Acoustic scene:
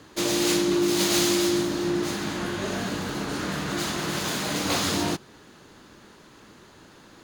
restaurant